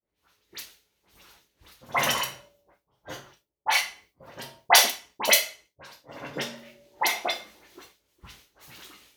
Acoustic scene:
kitchen